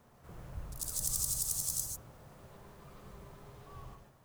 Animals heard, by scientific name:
Chorthippus binotatus